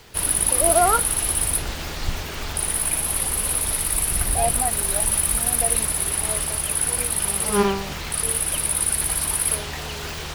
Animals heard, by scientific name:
Tettigonia viridissima